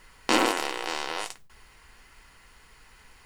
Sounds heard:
fart